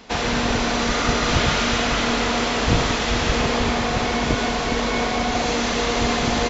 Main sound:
fan